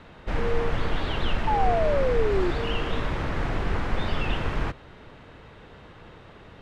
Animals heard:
Mourning Dove, Red-eyed Vireo